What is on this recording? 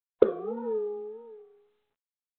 Bowl With Water 3
A stereo recording of a stainless steel bowl that has some water inside it struck by hand. Rode Nt 4 > FEL battery pre amp > Zoom H2 line in.
boing, bowl, metallic, oscillation, percussion, stainless-steel, stereo, water, xy